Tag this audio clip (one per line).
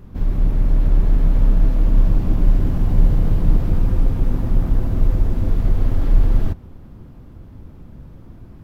synthesized
ambient
storm
wind
night-time